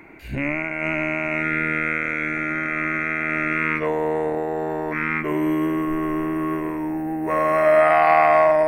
alfonso low 04
From a recording batch done in the MTG studios: Alfonso Perez visited tuva a time ago and learnt both the low and high "tuva' style singing. Here he demonstrates the low + overtone singing referred to as kargyraa.
singing, tuva, kargyraa, throat, overtones